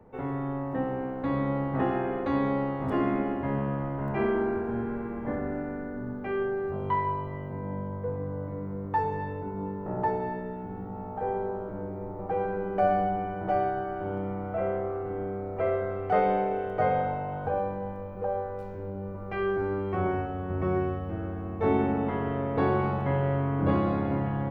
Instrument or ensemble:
solo piano